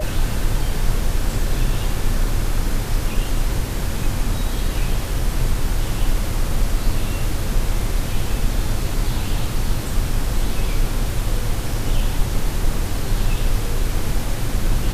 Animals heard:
Red-eyed Vireo